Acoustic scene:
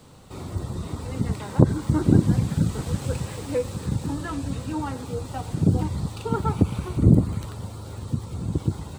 residential area